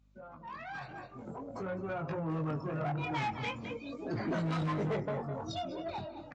201007 Tichindeal VillageStore Evening st
An early autumn evening in front of the general store in the Transsylvanian village of Țichindeal/Romania. Some 20 villagers of all ages are sitting in front of the store, the grown ups chatting and drinking beer, the kids running around playing.
Recorded with a Rode NT-SF1 and matrixed to stereo.